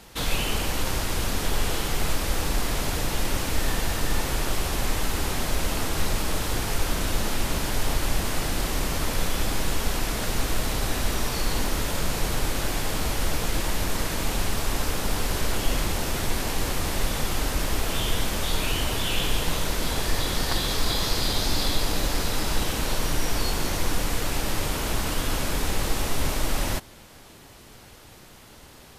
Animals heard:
Black-throated Green Warbler, Ovenbird, Red-eyed Vireo, Scarlet Tanager